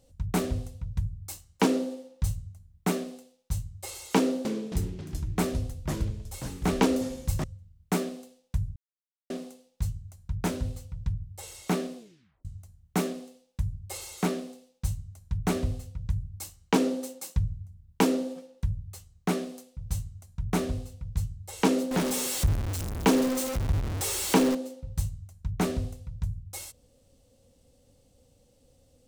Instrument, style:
drum kit, funk